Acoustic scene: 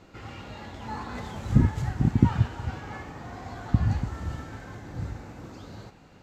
park